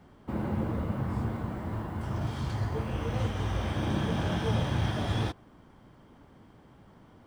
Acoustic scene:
residential area